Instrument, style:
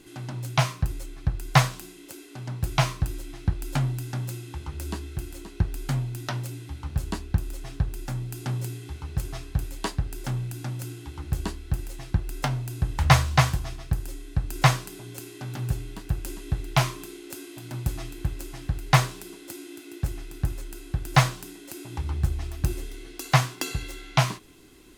drum kit, afrocuban